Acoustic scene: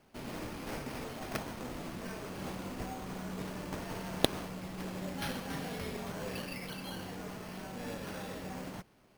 cafe